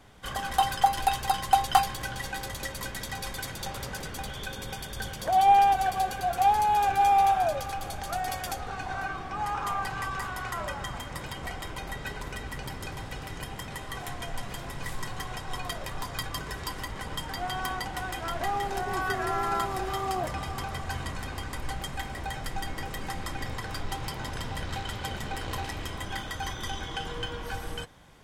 Panelaço Fora Bolsonaro no centro de Belo Horizonte 28/03/20
Against Bolsonaro, people bang pans and scream at the windows of their apartments at night in downtown Belo Horizonte.
12th Day of protests in face of the crisis triggered by the Brazilian president after his actions while COVID-19 spreads across the country.
Recorded on a Zoom H5 Recorder.
corona, fora-bolsonaro, pans